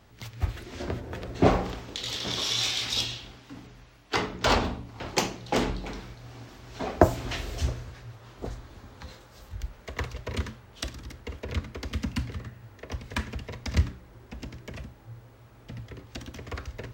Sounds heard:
keyboard typing, window open close